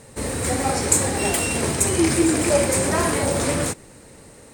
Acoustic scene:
subway station